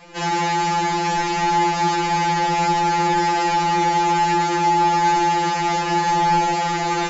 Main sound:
fan